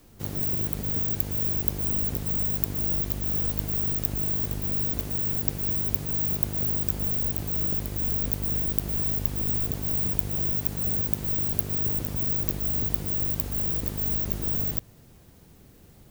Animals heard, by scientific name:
Isophya kraussii